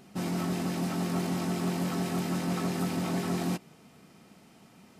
Engine Running Loop
Loop of some sort of engine or fridge running. (It's actually the sound of the microwave oven in my kitchen running.) Recorded with a 5th-gen iPod touch. Edited with Audacity.
engine, loop, machine, mechanical